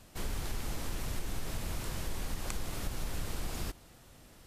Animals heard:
Black-throated Green Warbler